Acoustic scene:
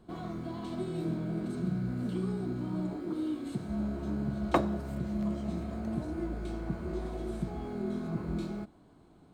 restaurant